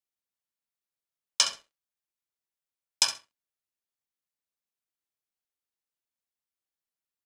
rock on metal post
Hit a rock against a metal post
sound, narrative